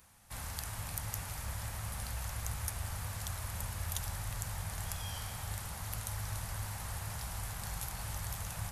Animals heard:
Blue Jay